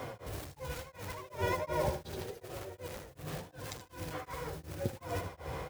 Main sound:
mosquito